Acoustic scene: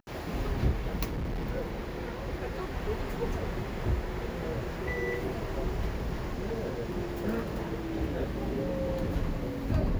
bus